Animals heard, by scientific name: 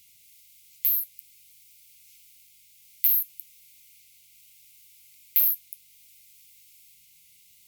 Isophya rhodopensis